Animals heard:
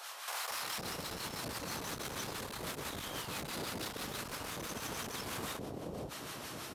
Mountain Chickadee, Yellow-rumped Warbler